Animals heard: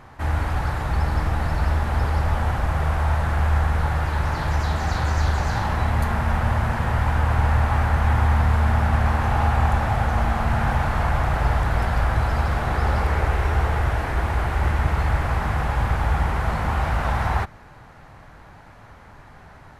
Common Yellowthroat, Ovenbird